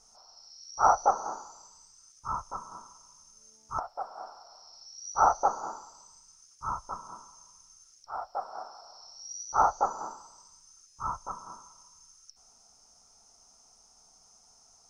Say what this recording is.
preseknal shepot
A synthesized rhythmic whisper. Equipment used: E-Mu Ultraproteus.
breath, electronic, loop, whisper